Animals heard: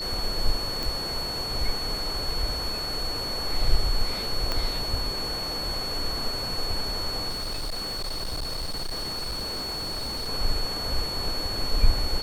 Steller's Jay